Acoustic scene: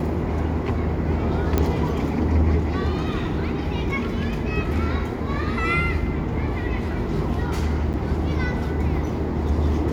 residential area